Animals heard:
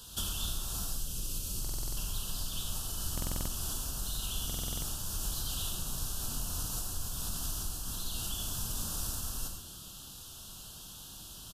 Red-eyed Vireo